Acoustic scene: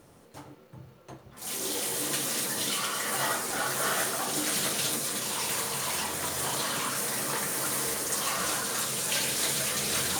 kitchen